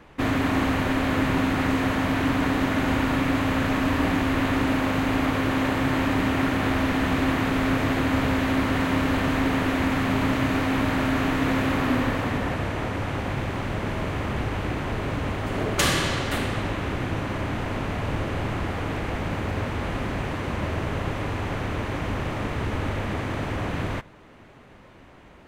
lift relais
I am standing between two motors for two lifts of a medical center. near the relais that control the motors.
Generator, POWER, Operation, MOTOR, COMPRESSOR, machinery, mechanical, machine